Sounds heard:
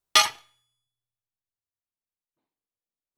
tools